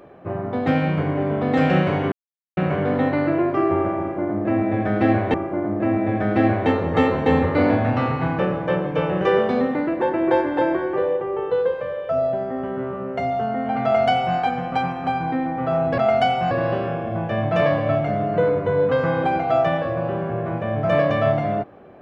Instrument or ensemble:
solo piano